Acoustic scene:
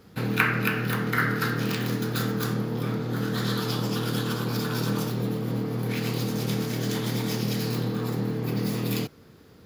restroom